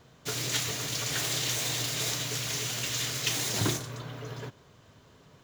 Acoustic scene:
kitchen